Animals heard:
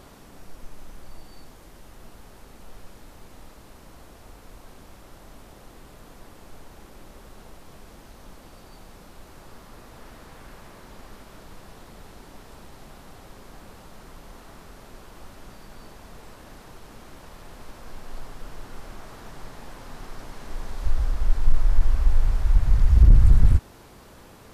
Black-throated Green Warbler